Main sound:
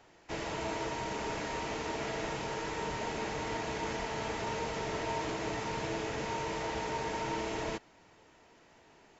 fan